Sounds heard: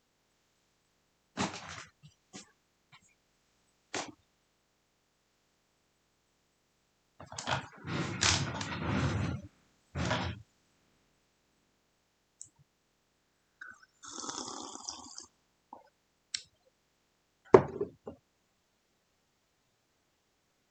window open close